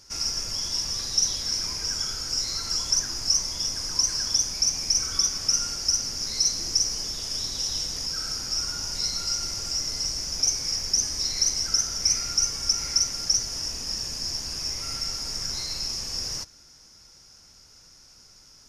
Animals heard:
Black-capped Becard, Dusky-capped Greenlet, Gray Antbird, Purple-throated Fruitcrow, Thrush-like Wren, White-throated Toucan, White-throated Woodpecker